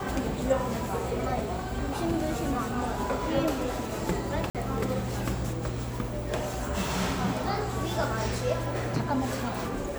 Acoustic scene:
cafe